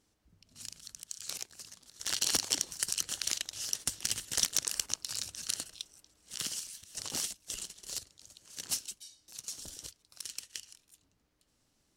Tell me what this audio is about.
Recorded CandyWrapper04
Ruffling a candy wrapper.
wrapper, candy